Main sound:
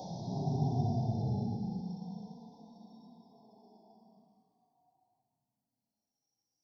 cough